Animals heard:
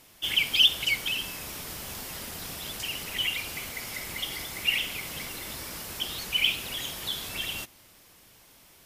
Common Bulbul